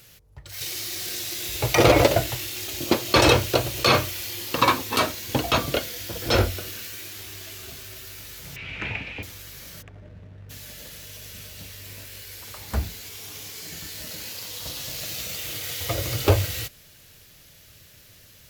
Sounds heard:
cutlery dishes, running water, wardrobe drawer open close